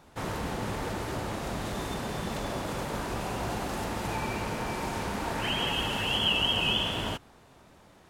Ambiance - Applausses, Cheers, thanks to the French nursing staff, Grenoble - 2020.03.22
Ambiance, Applausses, Cheers, thanks to the French nursing staff, Grenoble, France